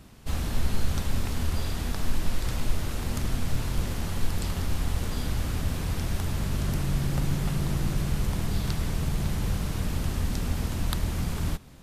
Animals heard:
Hairy Woodpecker